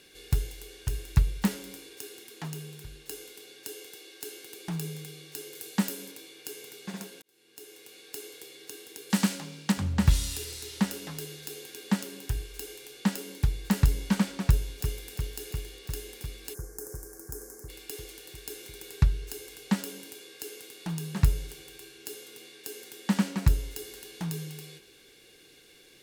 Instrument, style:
drum kit, jazz